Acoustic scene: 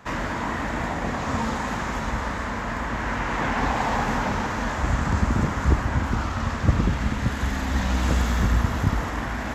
street